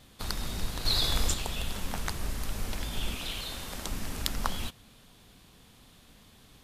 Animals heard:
Black-capped Chickadee, Red-eyed Vireo